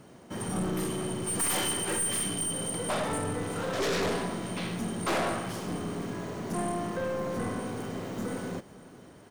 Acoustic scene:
cafe